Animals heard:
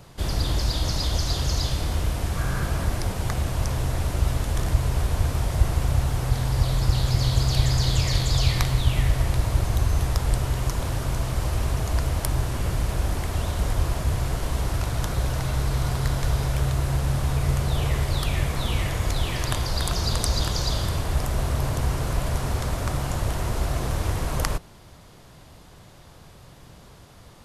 Northern Cardinal, Ovenbird